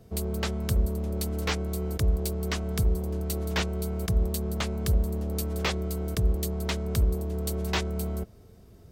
time break no high note
Same sounds as time break but without the higher note towards the end
115-bpm, Beats, Drum, Drum-break, electronic, loop